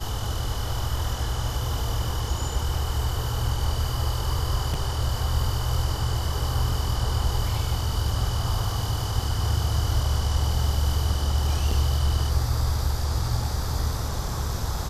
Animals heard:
Cedar Waxwing, Gray Catbird